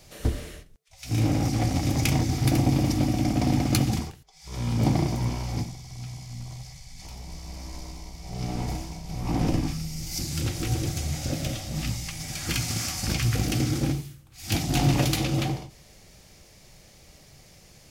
Dragging furniture
Check out my first game on Playstore:
floor, squeaky, stone, open, tiled, sliding, dragging, furniture, chair, squeeky, wooden, close, slide, drag, closing, wood, door